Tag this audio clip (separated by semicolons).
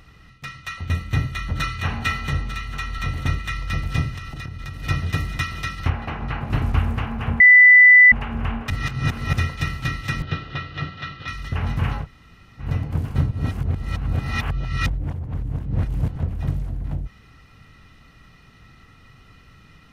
rhythm; beat; percussion; percussion-loop; synth; percussive; improvised; war; drum-loop; ethnic; drums; synthesizer